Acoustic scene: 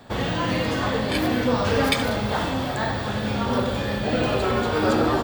cafe